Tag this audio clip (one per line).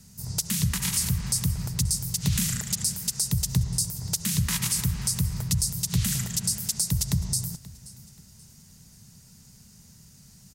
loop
beat
128bpm
140bpm
electro
glitch
110bpm
dance
dubstep
club
free
trance